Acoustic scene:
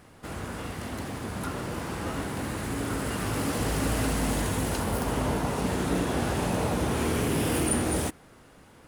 street